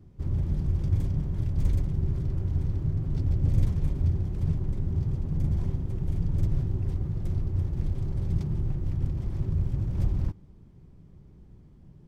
auto rattly bumpy road 30k R
cuban cab on long stretch of road, few if any passbys. recorded on an H2 in 4-channel mode. goes with "auto rattly bumpy road 30k F"
rattly, rear, auto, road, 30kph, bumpy, car